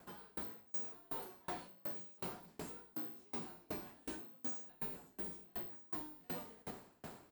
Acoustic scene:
cafe